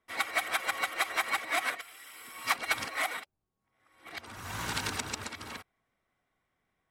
delphis SUZI COLD START LOOP #120 reverse
Cold Start Suzuki GSX 1100e engine sounds while the engine was cold.
120bpm, engine, gsx, motor, suzuki